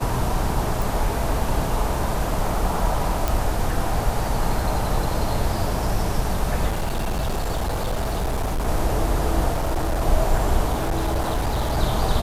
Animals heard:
Northern Parula, Ovenbird, Red-winged Blackbird